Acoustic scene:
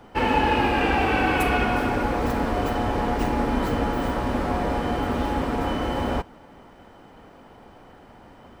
subway station